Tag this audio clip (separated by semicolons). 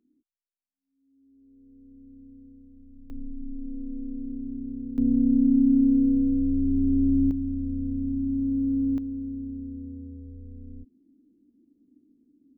pink-noise; noise; distortion